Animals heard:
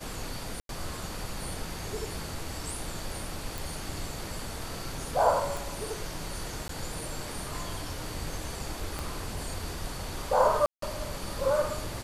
Andean Motmot